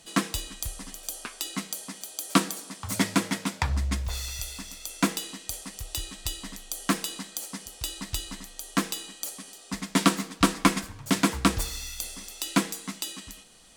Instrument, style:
drum kit, afrocuban